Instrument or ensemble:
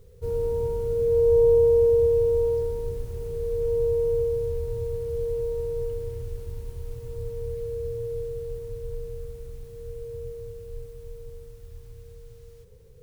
grand piano